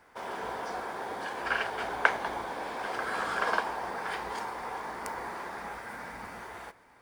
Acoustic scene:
street